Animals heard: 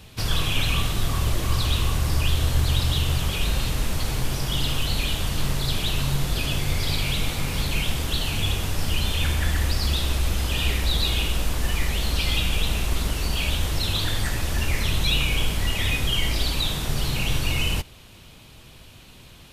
American Robin, Common Raven, Red-eyed Vireo